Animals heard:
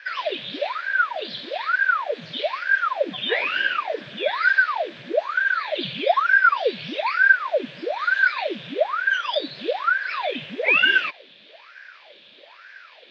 American Crow, Eastern Wood pewee, Red-eyed Vireo